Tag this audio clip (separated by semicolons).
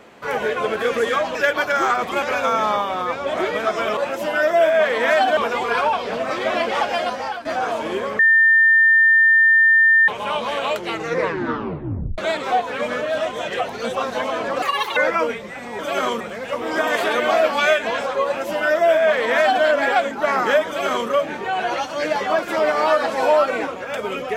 arguing; basketball; crowd; Cuba; Cubans; ext; loud; medium; men; shouting; walla